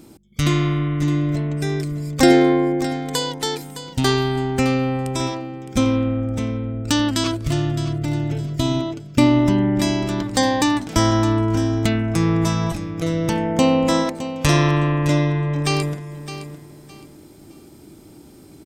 fragment of the wellknown traditional played (poorly) by yours truly on a guitar with nylon strings
guitar, nylon, strings